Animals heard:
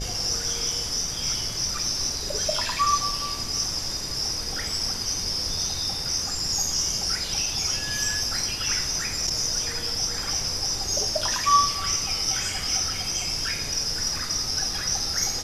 Black-billed Thrush, Black-throated Antbird, Buff-throated Saltator, Piratic Flycatcher, Russet-backed Oropendola, White-winged Becard